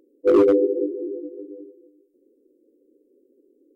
Sounds like you are in a futuristic city terminal. This is of course meant to represent only one of many sounds - it is not complete without other futuristic sounds (if you want to make a futuristic city terminal atmosphere!).
This sound can for example be used in sci-fi games, for example when the player is walking in a huge futuristic city terminal, or is interacting with an AI - you name it!
If you enjoyed the sound, please STAR, COMMENT, SPREAD THE WORD!🗣 It really helps!
ai, artificial, automation, central, city, computer, data, electronics, futuristic, high-tech, intelligence, robot, tech, technology, terminal